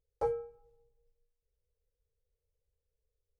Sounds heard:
dishes and pots and pans, domestic sounds and home sounds